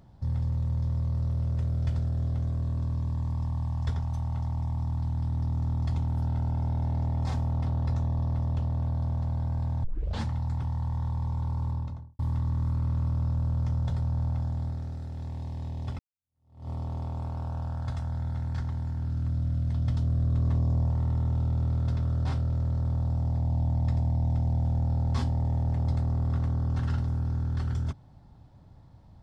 tube radio shortwave longwave noise low hum
Low hum noisy signal, captured on an old tube radio with a long antenna.